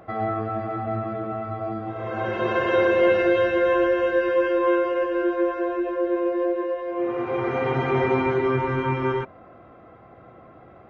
Mellow sound loop that might be useful to somebody someday. Created with Musescore. Modified with Audacity.